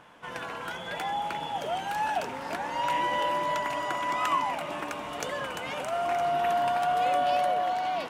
Cheering in a baseball setting
clapping, cheering, crowd, baseball, sports, applause, ballpark